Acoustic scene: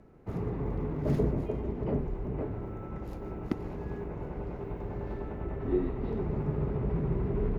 bus